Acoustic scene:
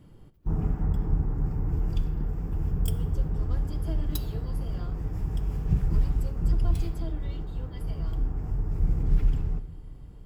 car